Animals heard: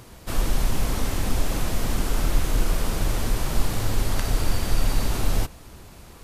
Black-throated Green Warbler